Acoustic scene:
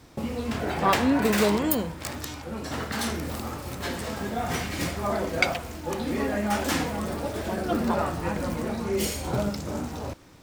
restaurant